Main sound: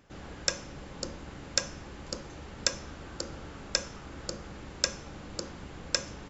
valve